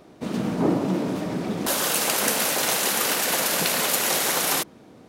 July hard rain, closed and the open the door, 20-Jul-2011
July, rain